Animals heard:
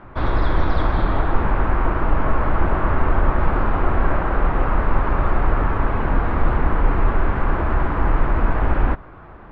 Ovenbird, Red-eyed Vireo